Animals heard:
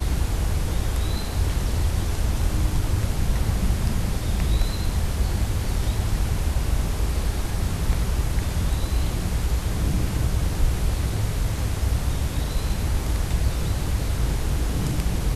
Eastern Wood-Pewee